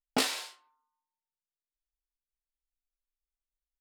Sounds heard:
snare drum, drum, percussion, musical instrument, music